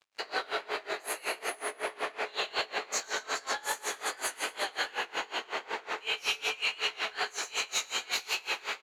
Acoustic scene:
subway